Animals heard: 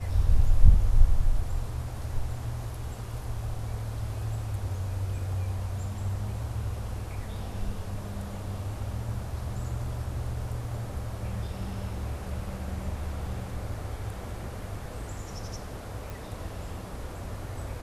Black-capped Chickadee